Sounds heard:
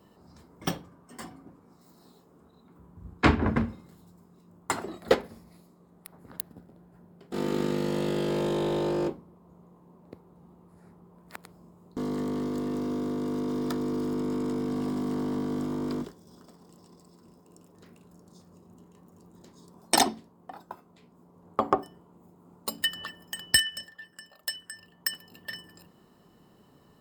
coffee machine, cutlery dishes